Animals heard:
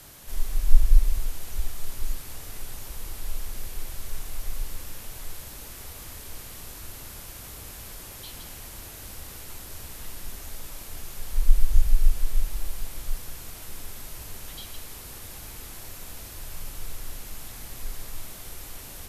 unidentified bird